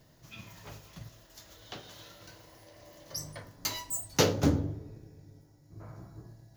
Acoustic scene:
elevator